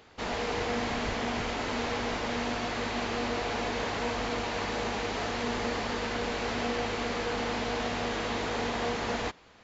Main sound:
fan